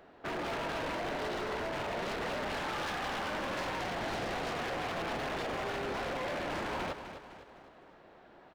oompah pah
Nat sound recorded with an Olympus Pocket digital recorder at an Oktoberfest celebration in Huntington Beach California, USA.
sound, nat, oktoberfest